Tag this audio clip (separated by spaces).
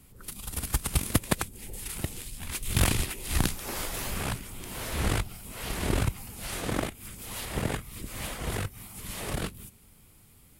foot footstep frost ice running snow step winter